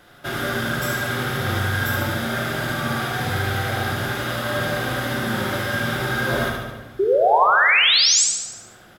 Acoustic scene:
cafe